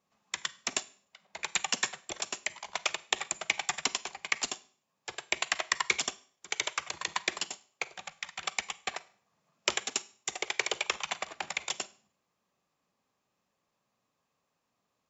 Few (realistic) clicks on a keyboard. Go ahead and do whatever you want with this.
keyboard, type, click, computer, typing, key, keys